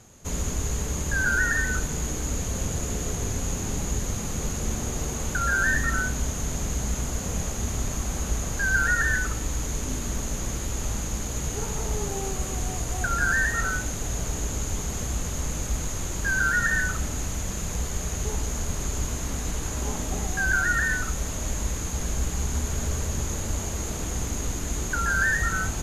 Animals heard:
Long-tailed Manakin